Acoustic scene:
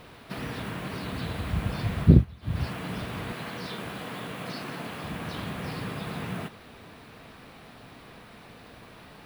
park